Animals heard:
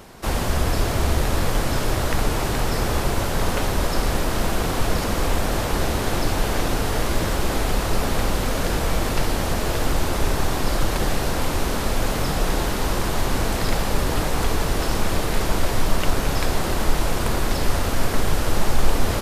Unknown